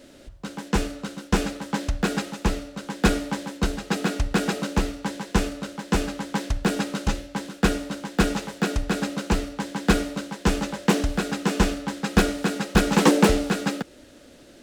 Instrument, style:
drum kit, rock